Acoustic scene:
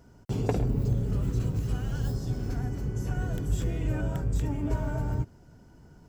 car